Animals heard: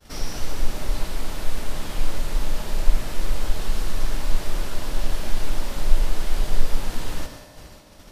Black-throated Blue Warbler